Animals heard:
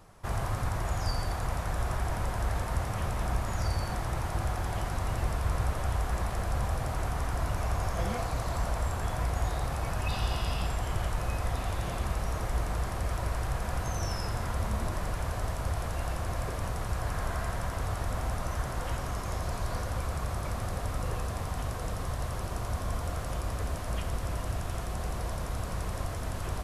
Red-winged Blackbird